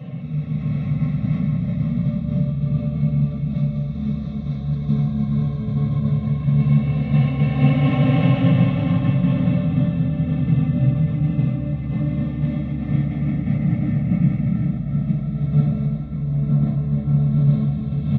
new ambience piece. i like this small section of audio at around 30 seconds in, it's a guitar-like bass sound. hope you dig it. some of those sounds sound like voices but i only used 1 voice sample in this.. the rest are manipulated instruments that sound like voices.